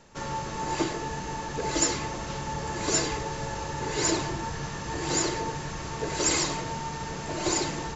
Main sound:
slide rail